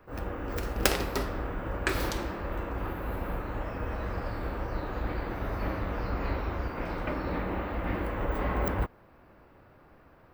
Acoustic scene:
elevator